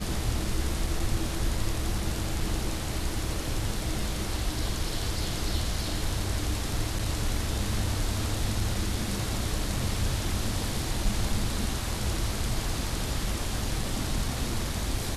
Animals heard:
Ovenbird